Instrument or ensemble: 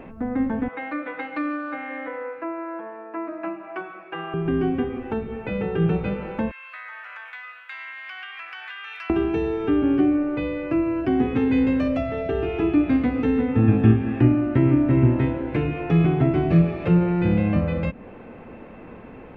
solo piano